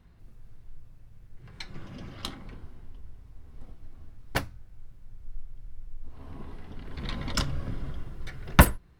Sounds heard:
drawer open or close, domestic sounds and home sounds